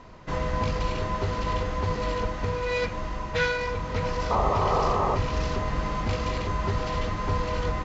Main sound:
slide rail